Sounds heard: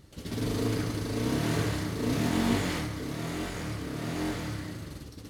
accelerating and revving and vroom, engine